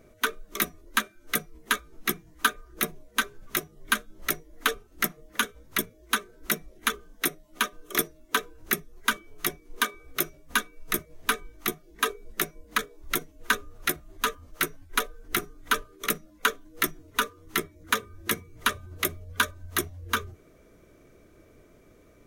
Old Clock Pendulum
This is the sound of an old clock and it's pendulum swinging back and forth. Recorded with a Sound Devices MixPre 3ll in stereo with a pair of Audio Technica AT943 microphones.